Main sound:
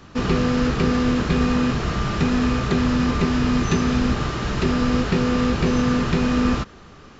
slide rail